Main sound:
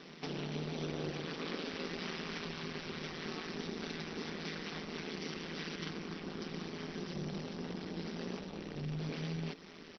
car